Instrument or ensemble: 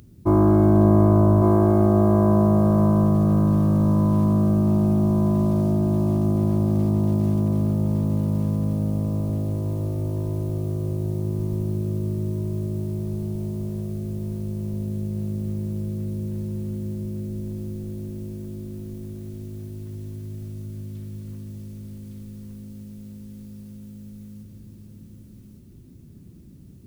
grand piano